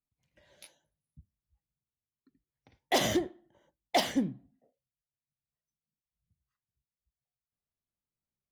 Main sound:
cough